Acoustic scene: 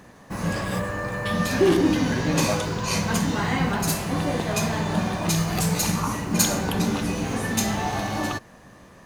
restaurant